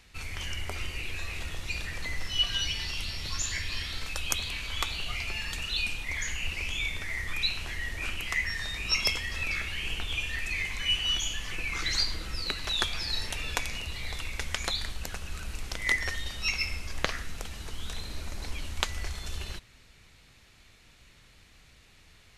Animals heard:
Chinese Hwamei, Hawaii Amakihi, Iiwi